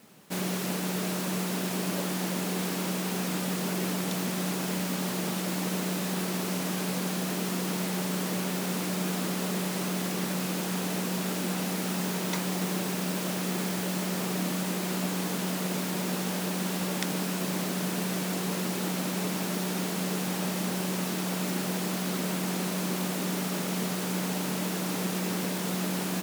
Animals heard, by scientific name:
Chorthippus brunneus